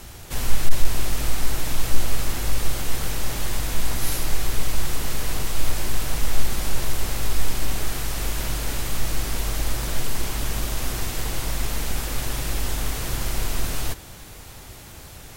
ECU-(A-XX)110+
Efficiency, Unit, 0G, Model, Fraser, Calculator, UTV, Rheology, Standard, Battery, Power, QoS, ECU, Iso, Control, Analogic, Rack, Jitter, Structure, Lens, Wave, Shelf, ATV, Synchronous, Carrier, Differential, Beam, Engine, Stream